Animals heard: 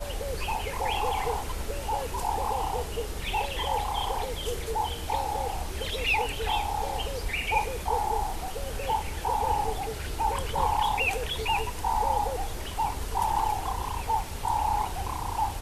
Common Bulbul, Ring-necked Dove